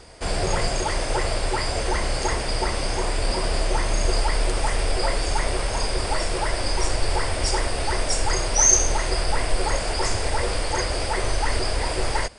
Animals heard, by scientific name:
Boana faber, Leptodactylus notoaktites